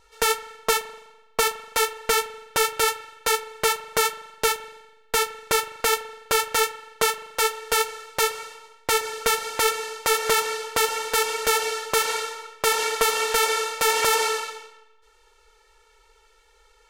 Lead Synth A
Dirty Dutch lead synth sound, 128 BPM
Dutch, afrojack, dirty, electro, house, lead, synth